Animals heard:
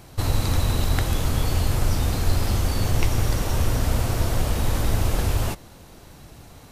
Winter Wren